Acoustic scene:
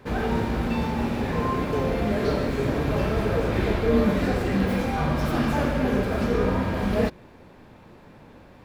cafe